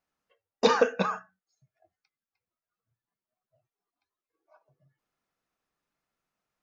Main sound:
cough